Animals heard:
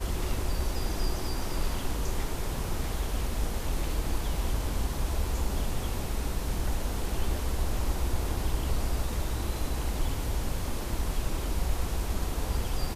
Eastern Wood pewee, Red-eyed Vireo, Yellow-rumped Warbler